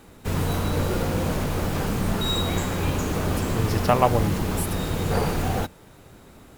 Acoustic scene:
subway station